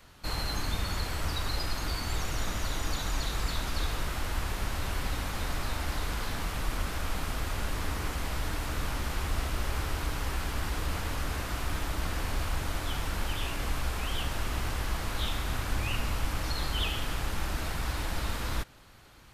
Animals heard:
Blue-headed Vireo, Ovenbird, Scarlet Tanager, Winter Wren